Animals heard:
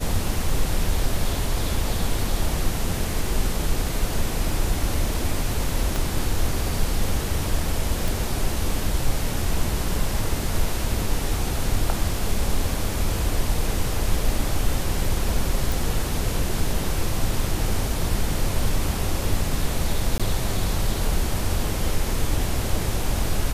Ovenbird